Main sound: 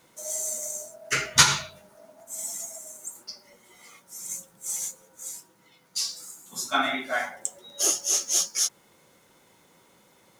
sniff